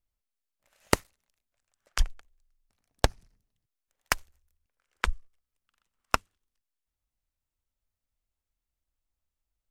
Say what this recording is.
Pops from popping air pouches
Pops from popping the plastic air pouches that come in packaging and shipments.
Recorded in my studio on a Neumann TLM 103 microphone.
silencer, laser-shot